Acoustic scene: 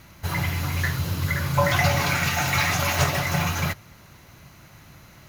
restroom